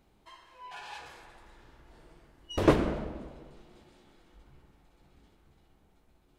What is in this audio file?
Door open with creak and close.
XY-stereo.
Recorded: 2013-07-28
Recorder: Tascam DR-40
See more in the package doorCreaking
close, creak, creaking, creaky, door, open, slam, squeak, squeaking, wood, wooden